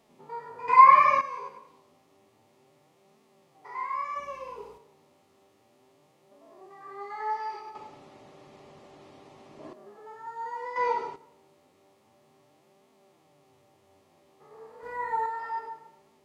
My flatmate's cat in heat, first time in her life, obviously crazy in love and emotionally confused... She is running up and down the staircase from door to door, but with no luck.
disclaimer: no cat was hurt in the recording of this sound ;)
Recorded with Sony PCM D50 with built in mikes
cat, miau, scream, meow, whine, cry, heat